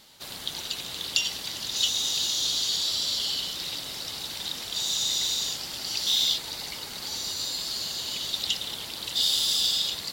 Scuba Diver Worker
Submarine workers breathing and fumbling around.
breath, breathing, liquid, sea, sink, sinking, subsea, swim, swimming, uboot, underwater, water, worker